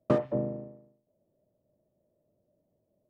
Short discrete error sounds, could be used for game sounds.
blip, menu, button, clicks, bleep, wrong, sfx, click, fail, error